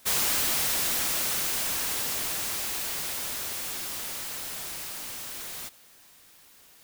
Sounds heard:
hiss